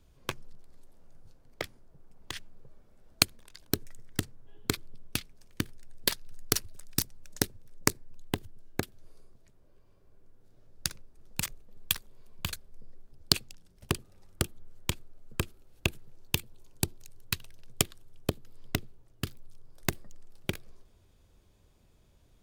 forest stick sticks wood stone hit carpenter woodcutter axe handmade manual work craft crafting handcraft handcrafting 3
work, carpenter, handmade, axe, wood, stone, craft, handcrafting, sticks, stick, forest, crafting, handcraft, woodcutter, manual, hit